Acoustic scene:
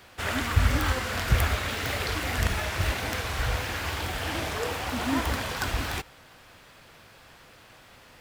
park